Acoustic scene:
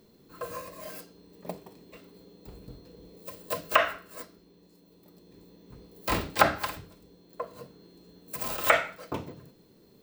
kitchen